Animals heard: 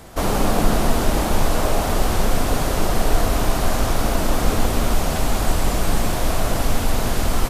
Blackburnian Warbler